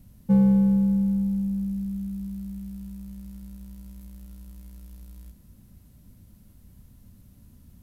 Fm Synth Tone 09
fm, portasound, pss-470, synth, yamaha